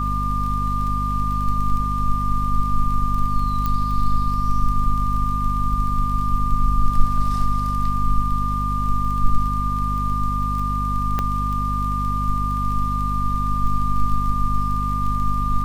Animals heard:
Black-throated Blue Warbler, Winter Wren